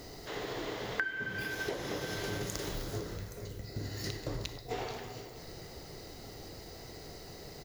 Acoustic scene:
elevator